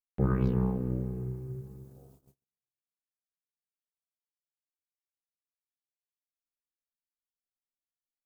An evolving bass/pad I patched using subtractive synthesis. Convolution reverb added as well as some subtle distortion and post synth filtering. Please give me a mention if you use this :-)